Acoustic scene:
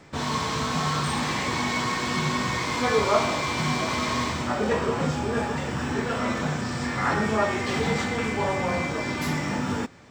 cafe